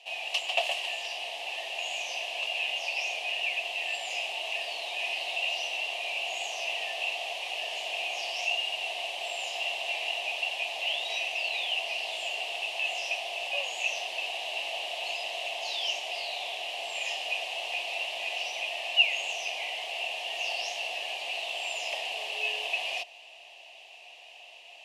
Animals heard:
Rufous-collared Sparrow, Streaked Saltator, White-tipped Dove